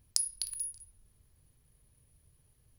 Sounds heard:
chink and clink, glass